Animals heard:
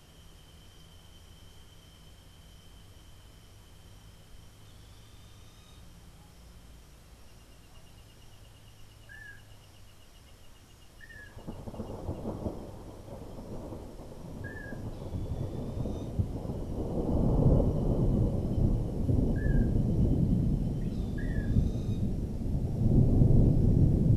Boat-billed Flycatcher, Long-tailed Manakin